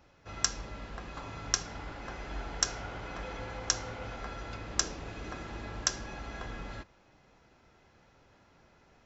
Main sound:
valve